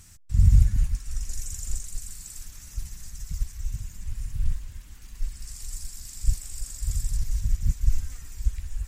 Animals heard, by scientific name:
Chorthippus biguttulus